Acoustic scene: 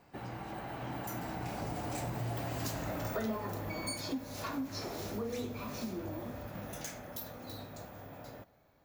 elevator